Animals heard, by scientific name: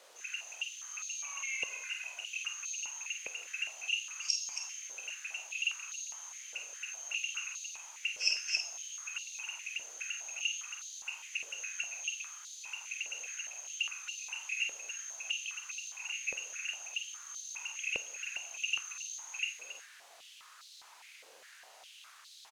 Dendropsophus minutus, Leptodactylus podicipinus, Physalaemus albonotatus